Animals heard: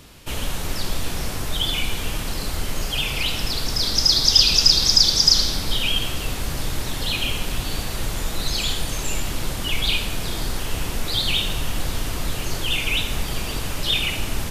Black-throated Green Warbler, Blackburnian Warbler, Blue-headed Vireo, Eastern Wood pewee, Ovenbird, Red-eyed Vireo